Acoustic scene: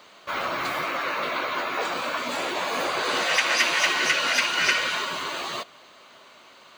park